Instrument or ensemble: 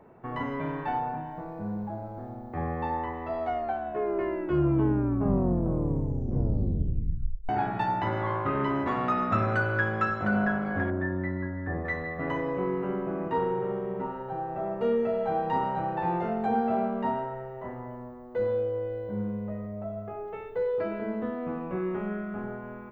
solo piano